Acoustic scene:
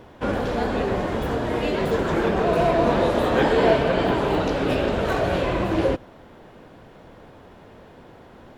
crowded indoor